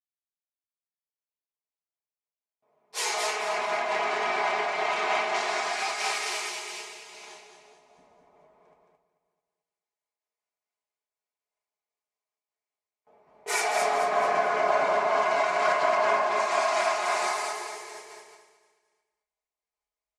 water gurgle from air release compressor dive tank or urinal flush
from, flush, water, or, tank, dive, gurgle, compressor, release, urinal, air